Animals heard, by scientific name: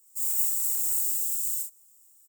Conocephalus fuscus